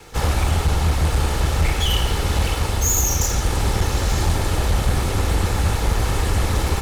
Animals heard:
Gray Catbird